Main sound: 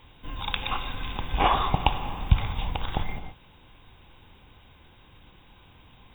mosquito